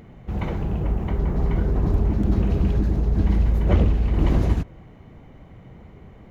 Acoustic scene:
bus